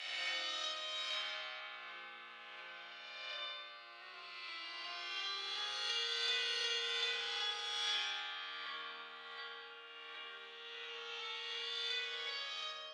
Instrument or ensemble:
solo piano